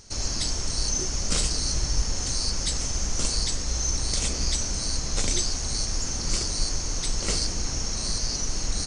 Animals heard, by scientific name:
Leptodactylus latrans